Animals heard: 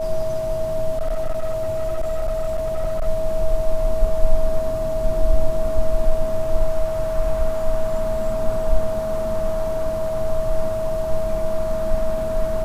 Golden-crowned Kinglet, Yellow-rumped Warbler